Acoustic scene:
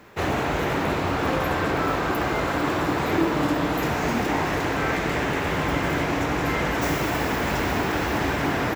subway station